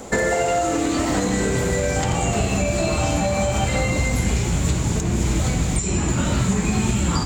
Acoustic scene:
subway station